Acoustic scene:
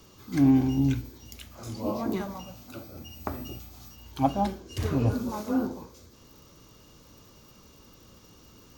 restaurant